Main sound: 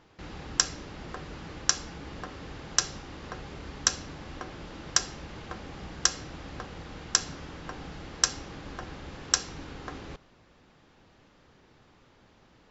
valve